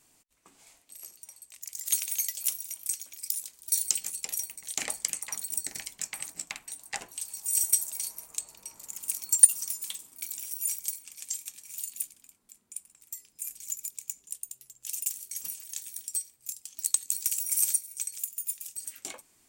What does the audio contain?
A bunch of key shaking, moving to find the good key, trying to put the key on the lock and finaly, it's work
a, door, key, keys, open, ring, shaking, trying